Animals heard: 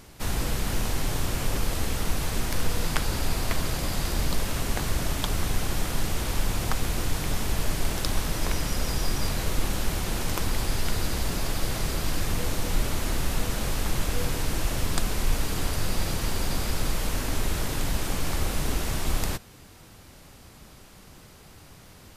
Dark-eyed Junco, Yellow-rumped Warbler